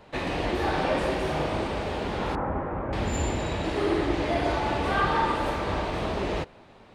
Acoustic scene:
subway station